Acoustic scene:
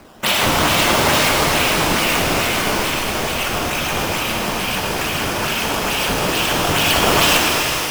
street